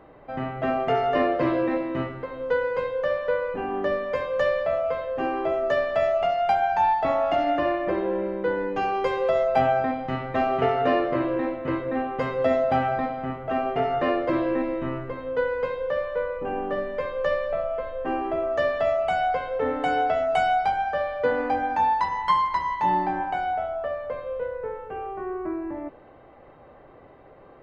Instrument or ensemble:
solo piano